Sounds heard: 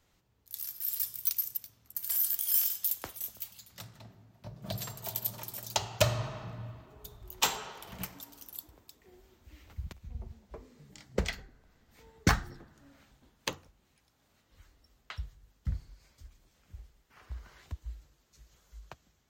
door open close, footsteps, keychain, light switch